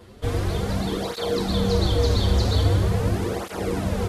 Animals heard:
Ovenbird